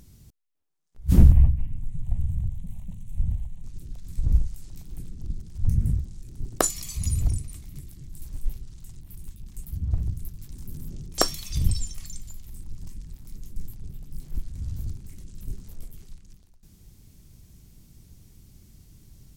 Burning(improved)
burning, glass, car, fire